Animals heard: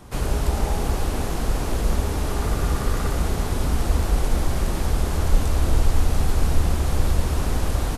unidentified bird